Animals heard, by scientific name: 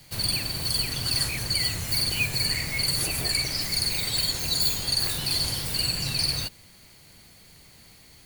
Gryllus campestris